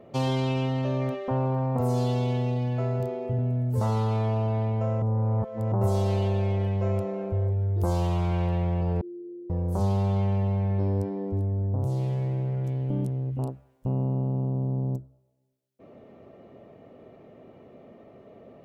FakeRhodes pop (Cmajor-120bpm)
rhodes, piano, loop, keys, keybord, pop, 120bpm, loopable